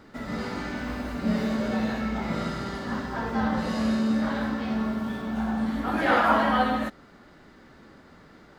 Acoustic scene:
crowded indoor